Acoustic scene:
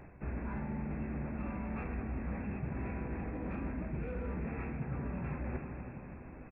cafe